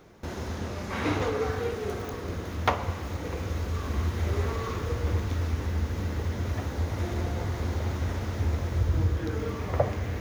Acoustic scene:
subway station